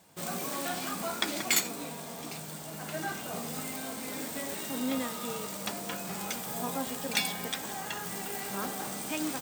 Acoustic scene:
restaurant